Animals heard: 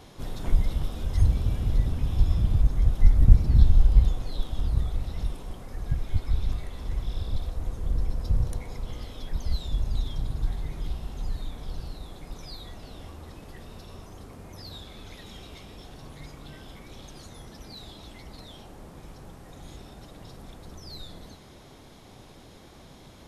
Red-winged Blackbird